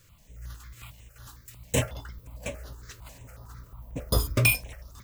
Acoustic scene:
kitchen